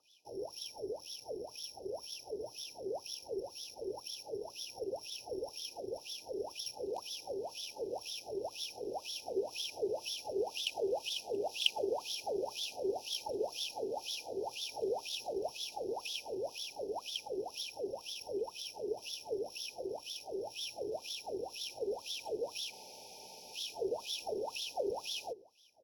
Wind in Pines with Snow and ice Falling from Trees Figuried
breeze, ice, pine, pines, snow, Trees, wind, windy